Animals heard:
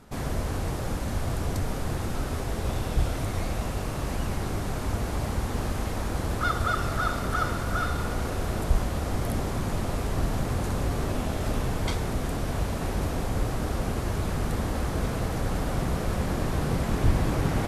American Crow